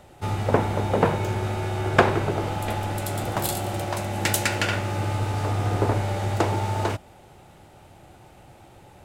Electric Roller Door UP
This is an electric roller door going up. This is a stereo recording using a Rode NT-4 connected to the mic in of an Edirol R-09 made inside a 6m x 6m garage.